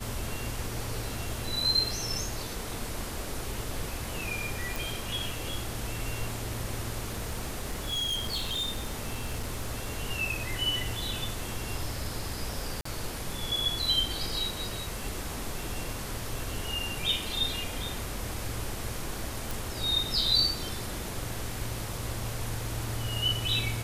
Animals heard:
Hermit Thrush, Orange-crowned Warbler, Red-breasted Nuthatch